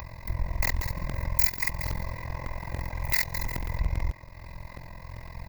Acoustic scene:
residential area